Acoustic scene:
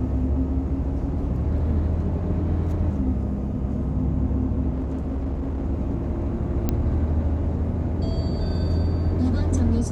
bus